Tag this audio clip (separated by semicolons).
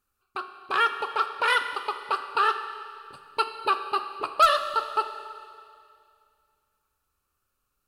animal; hen; cackle; chicken; clucking; cluck; chickens